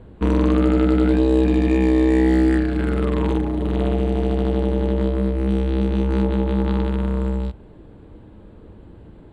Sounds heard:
musical instrument, music